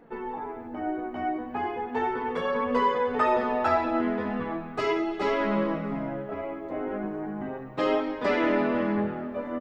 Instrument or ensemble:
solo piano